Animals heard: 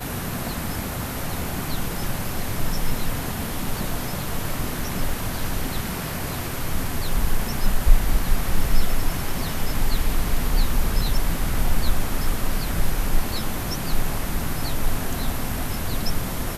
Dark-eyed Junco, Gray-crowned Rosy-Finch, White-crowned Sparrow